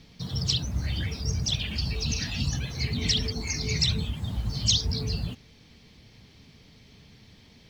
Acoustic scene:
park